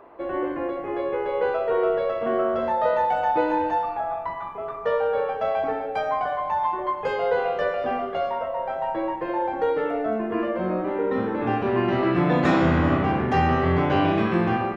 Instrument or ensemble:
solo piano